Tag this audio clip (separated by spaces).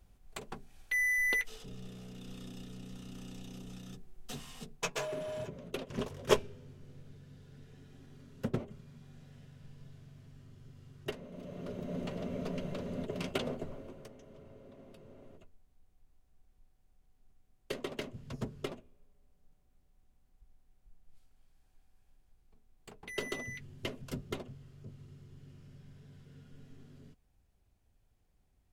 printer copier fax electronic machine computer